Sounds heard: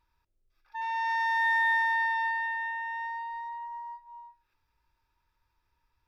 wind instrument and woodwind instrument, musical instrument, music